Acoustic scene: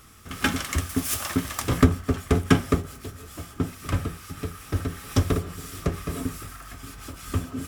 kitchen